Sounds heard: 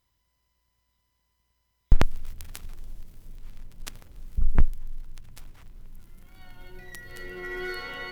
crackle